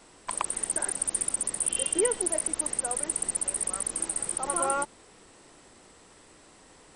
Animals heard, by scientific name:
Decticus albifrons